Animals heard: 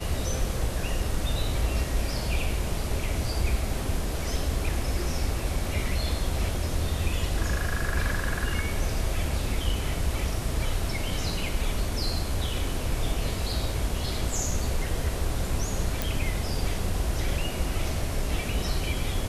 Gray Catbird, unidentified bird